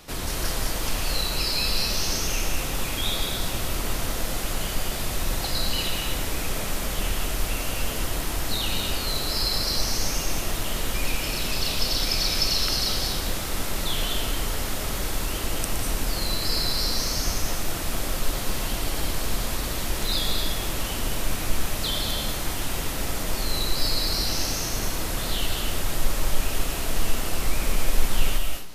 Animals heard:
Black-throated Blue Warbler, Ovenbird, Red-eyed Vireo, Scarlet Tanager